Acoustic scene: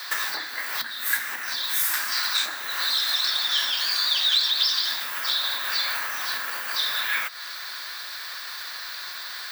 park